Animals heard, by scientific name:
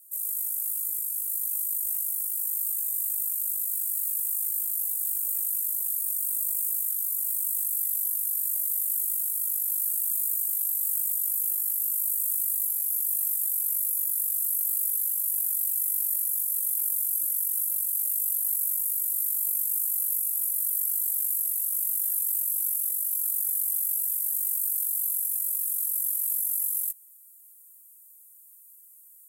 Bradyporus oniscus